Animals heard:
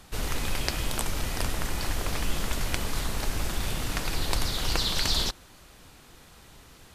Ovenbird, Red-breasted Nuthatch, Red-eyed Vireo